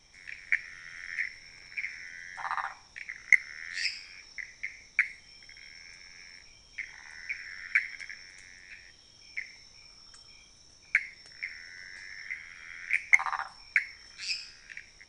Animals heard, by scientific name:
Dendropsophus minutus, Phyllomedusa sauvagii, Pithecopus azureus